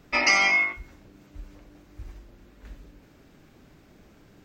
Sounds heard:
footsteps, phone ringing